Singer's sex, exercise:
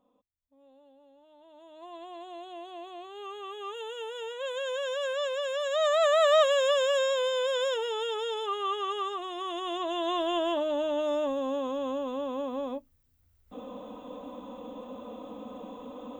female, scales